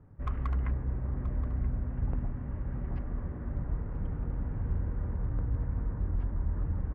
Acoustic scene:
car